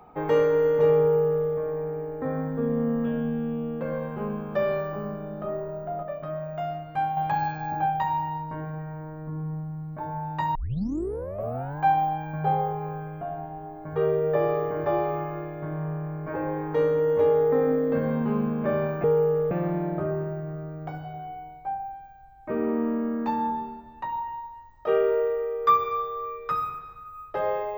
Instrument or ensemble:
solo piano